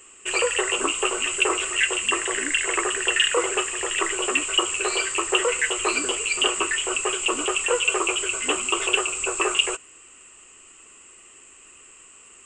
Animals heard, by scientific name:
Boana bischoffi, Boana faber, Dendropsophus minutus, Leptodactylus latrans, Sphaenorhynchus surdus